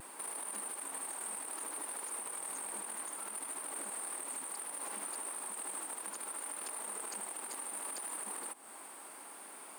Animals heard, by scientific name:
Eupholidoptera smyrnensis